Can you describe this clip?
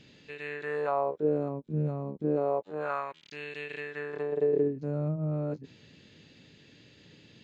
generated using a speech synthesis program, using random syllables and letters. filtered high-end noise and added light reverb. Slowed, stretched and filtered again for noise. added heavy phaser.